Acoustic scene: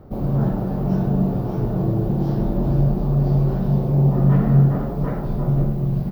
elevator